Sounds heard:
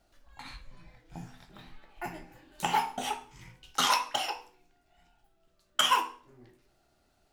cough, respiratory sounds